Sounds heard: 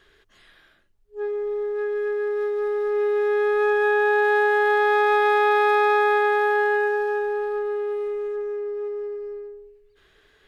wind instrument and woodwind instrument, musical instrument, music